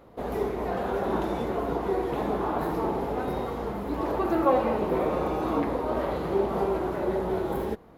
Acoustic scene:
subway station